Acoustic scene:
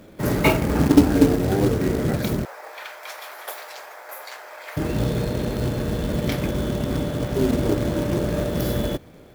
cafe